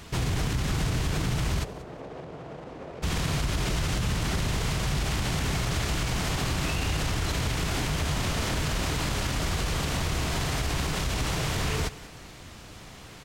One of the thunderclaps during a thunderstorm that passed Amsterdam in the morning of the 16Th of July 2007. Recorded with an Edirol-cs15 mic. on my balcony plugged into an Edirol R09.
field-recording, rain, noise, thunderstorm, nature, thunder